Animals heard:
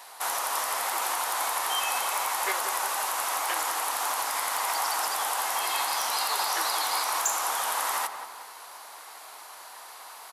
Common Yellowthroat, Eastern Kingbird, Northern Cardinal, Wood Thrush